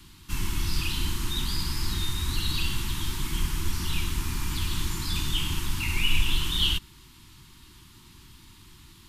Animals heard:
Eastern Wood pewee, Red-eyed Vireo, Scarlet Tanager